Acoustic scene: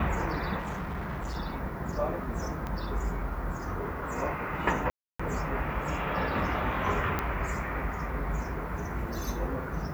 residential area